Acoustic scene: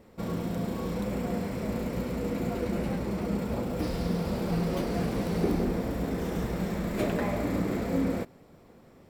subway